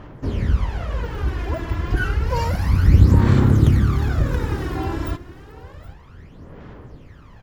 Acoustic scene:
street